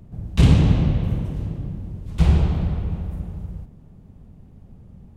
Slow Footsteps With Natural Reverb
Footsteps recorded in a stone chamber with great reverb. It also adds to the sound that the chamber was part of a castle used by the Knights Templar and located right next to the windmills described in Don Quijote. Recorded on a Zoom H4.
castle, chamber, footsteps, majestic, medieval, reverb